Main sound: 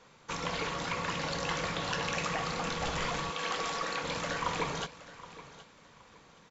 pump